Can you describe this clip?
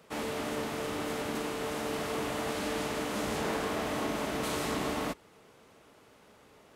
Field recording from Whirlpool factory in Wroclaw Poland. Big machines and soundscapes
Wroc, field, aw, Factory, Wroclaw, machines, Poland